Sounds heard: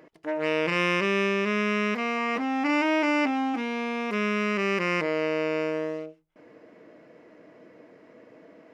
wind instrument and woodwind instrument, musical instrument, music